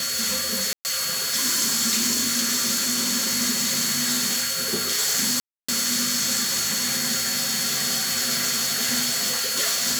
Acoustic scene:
restroom